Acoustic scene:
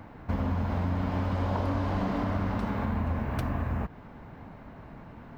residential area